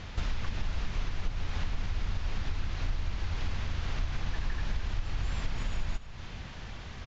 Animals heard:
Golden-crowned Kinglet